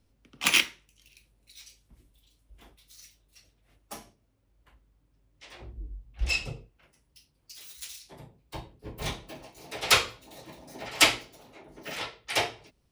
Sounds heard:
door open close, keychain, light switch